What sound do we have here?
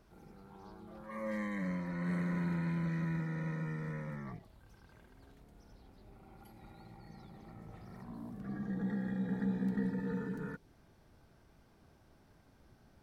Camel Farm Bahrain (February 27th 2016) - 1 of 2
Short recording of a large group of male camels calling to a pack/herd of females in an opposite enclosure. Recorded at the Janabiya Royal Camel farm in Bahrain.
camel, field-recording, growl, nature